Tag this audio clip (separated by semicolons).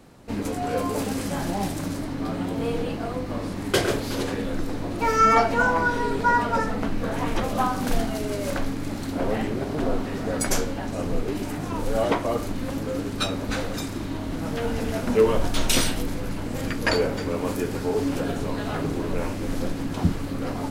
cafe; canteen; chatting; china; dining; dish; dishes; food; interior; people; plates; porcelain; restaurant; serving; tableware; talking